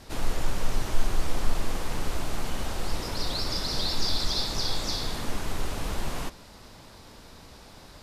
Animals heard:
Common Yellowthroat, Ovenbird